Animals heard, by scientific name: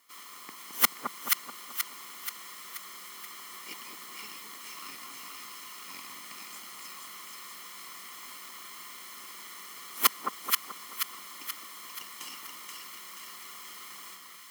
Poecilimon affinis